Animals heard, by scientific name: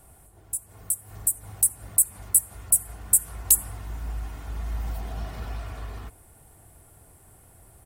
Yoyetta celis